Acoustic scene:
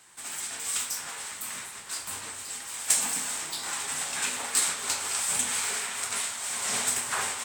restroom